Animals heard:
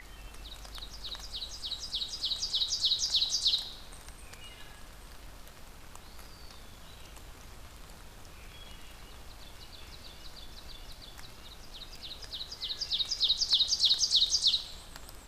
Black-and-white Warbler, Eastern Wood pewee, Ovenbird, Red-breasted Nuthatch, Unknown, Wood Thrush